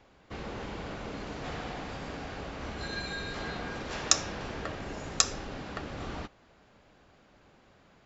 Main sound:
valve